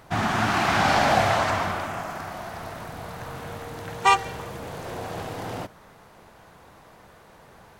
Highway Traffic
Taken at the highway near where I live, just a series of sounds of traffic on the highway.